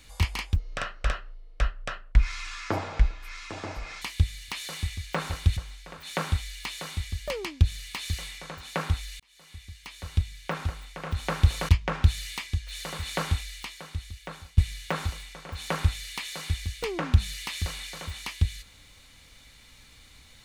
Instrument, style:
drum kit, afrobeat